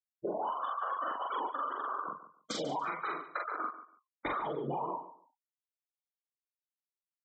Gremlin laugh
Impression of the typical Gremlins laugh
monster, gremlin, laugh, horror, gremlins, laughing